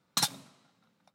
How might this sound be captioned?
21d. stacking cups onto the machine
stacking cappuccino and espresso cups onto an espresso machine